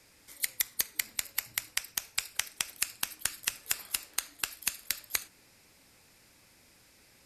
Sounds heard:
scissors, domestic sounds and home sounds